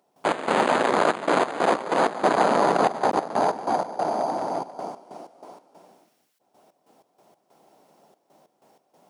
Explode II
An explosion sound effect I made some time ago my blowing into a microphone and slowing it down.
explosion, version-ii, big, huge, explode, bang, boom